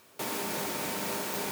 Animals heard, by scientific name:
Poecilimon thoracicus